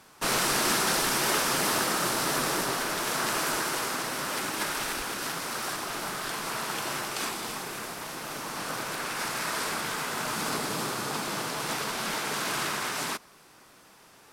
sea surf, baltic sea
Sea surf on the west coast of the swedish baltic sea. Tranquil and sunny day at sundown. Recorded on Zoom H2.
surf, seaside, shore, coast, beach, sea, ocean, waves, water, splash